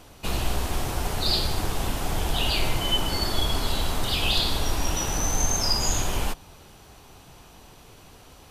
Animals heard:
Black-throated Green Warbler, Blue-headed Vireo, Hermit Thrush, Red-eyed Vireo